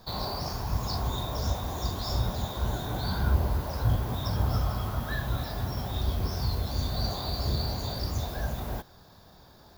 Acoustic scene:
park